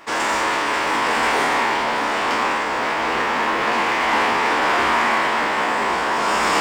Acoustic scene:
street